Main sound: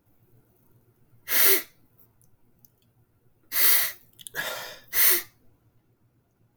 sniff